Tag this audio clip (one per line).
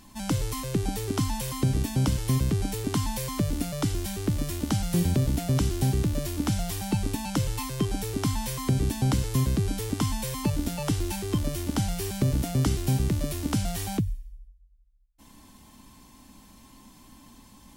music
electro
loop
fun
synth
funny
electronic